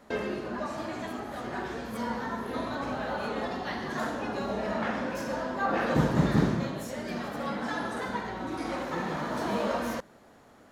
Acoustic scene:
crowded indoor